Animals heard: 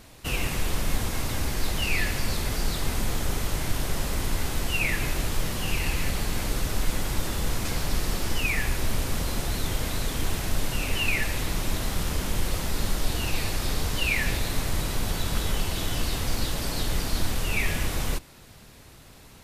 Ovenbird, Veery